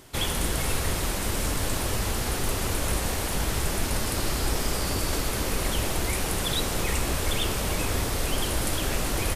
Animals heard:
Black-headed Grosbeak, Orange-crowned Warbler